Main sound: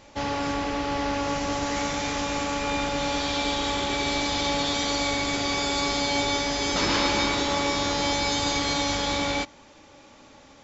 fan